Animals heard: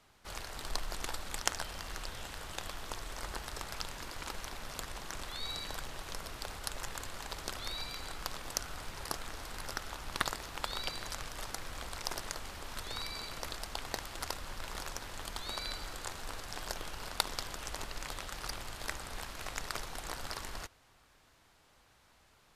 Hermit Thrush